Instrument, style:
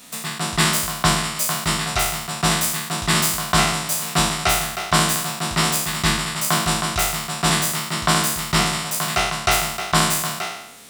drum kit, latin